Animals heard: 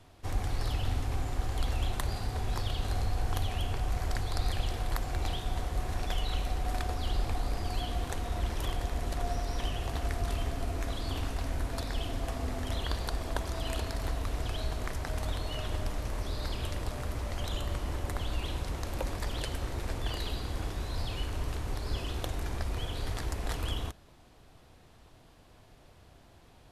Eastern Wood-Pewee, Red-eyed Vireo